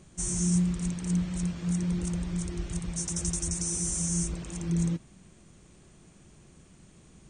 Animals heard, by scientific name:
Pauropsalta mneme